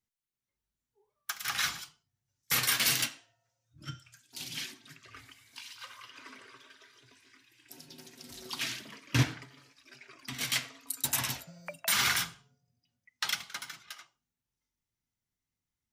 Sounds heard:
cutlery dishes, phone ringing, running water